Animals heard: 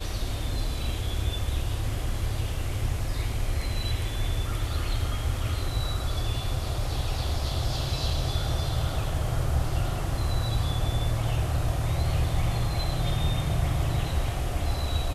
American Crow, Black-capped Chickadee, Ovenbird, Red-eyed Vireo